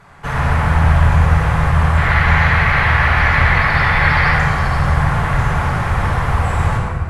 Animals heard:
Black-capped Chickadee, Common Yellowthroat, Northern Cardinal